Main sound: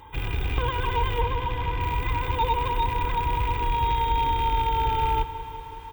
mosquito